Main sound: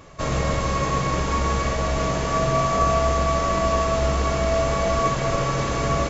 fan